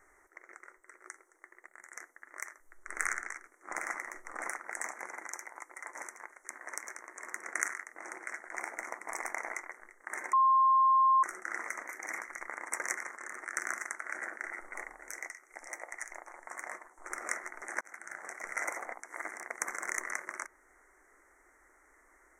hazelnuts in a cylindric plastic box
Hazelnuts shaking and rolling in a cylindric plastic box in a lot of ways.
Recorded by Sony Xperia C5305.
shake, house-recording, plastic, nuts, rolling, hazelnuts, shaking, roll, box